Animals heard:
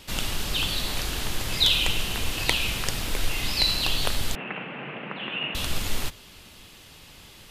Blue-headed Vireo